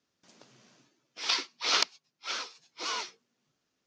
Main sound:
sniff